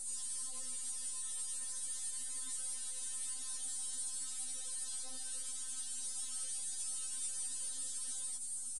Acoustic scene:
restroom